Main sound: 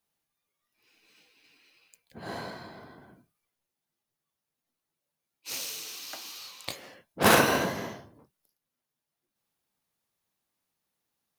sigh